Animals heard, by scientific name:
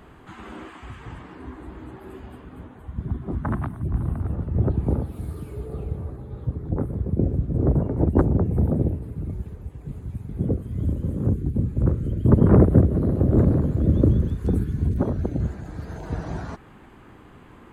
Yoyetta celis